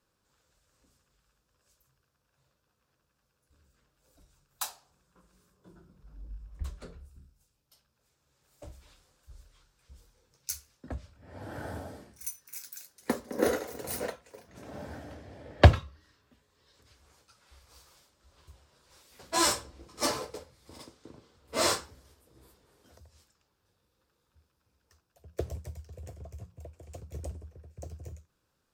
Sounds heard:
door open close, footsteps, keyboard typing, keychain, light switch, wardrobe drawer open close